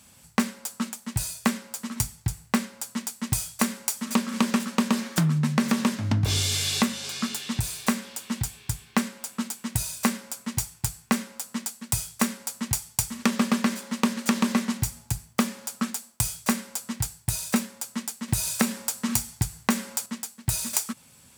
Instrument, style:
drum kit, funk